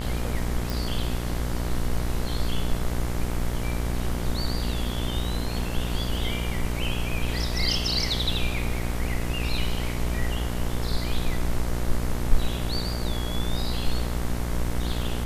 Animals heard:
Eastern Wood pewee, Mourning Warbler, Red-eyed Vireo, Rose-breasted Grosbeak